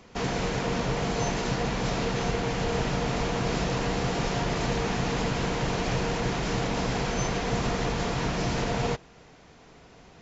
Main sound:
fan